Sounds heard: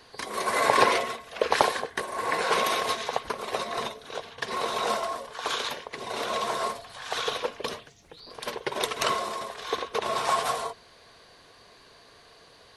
engine